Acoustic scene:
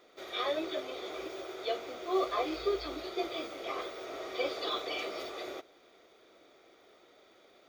bus